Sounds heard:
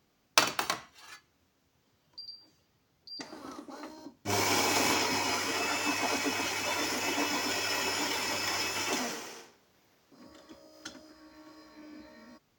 coffee machine